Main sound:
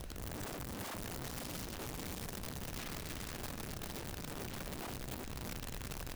mosquito